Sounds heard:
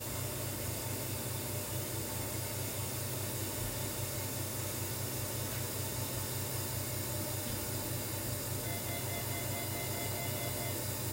bell ringing, running water